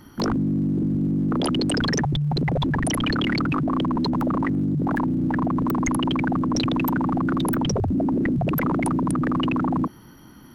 Broken bleeps sound created with a feedback loop in Ableton Live.
Starts rhythmically, but then I move a knob and goes chaotic.
The pack description contains the explanation of how the sounds where created.